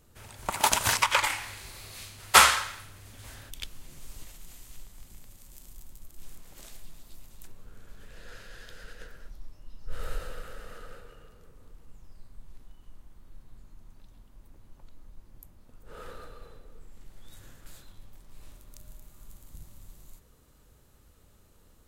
Match smoking
Striking a match, lighting a cigarette and smoking it.